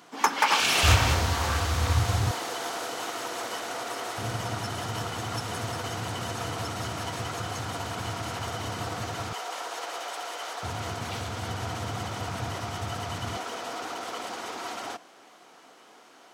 Vintage Cadillac Turn On Off Engine Split to mono and mix to taste
cadillac, car, engine, vintage